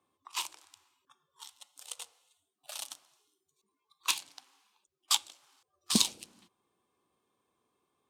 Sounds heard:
chewing and mastication